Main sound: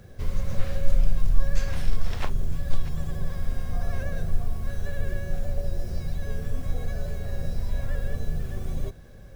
mosquito